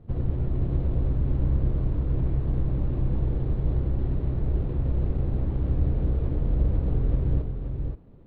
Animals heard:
Magnolia Warbler